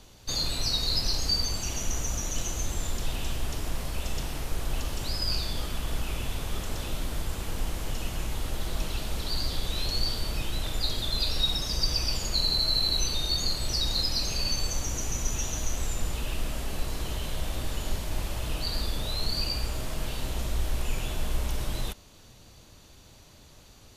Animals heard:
Eastern Wood pewee, Ovenbird, Red-eyed Vireo, Winter Wren